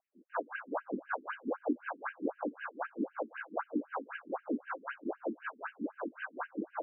porto 22-05-14 10am sea recorded from a distance
Breaking waves recorded from a 100m distance. Some engines and birds can be heard
atlantic, beach, binaural, field-recording, ocean, rock, sand, sea, sea-side, spring, storm, surf, tide, water, wave, waves, wind